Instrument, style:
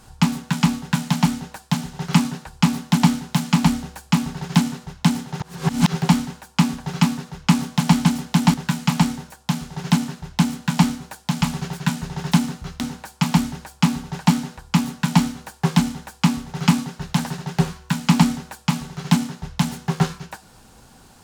drum kit, neworleans